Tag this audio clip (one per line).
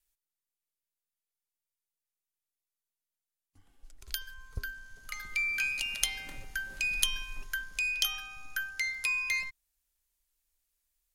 zoom
music
black
ballet
swan
foley
h1
dancer
box